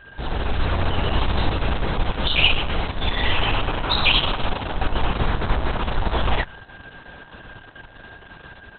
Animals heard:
Red-eyed Vireo, Wood Thrush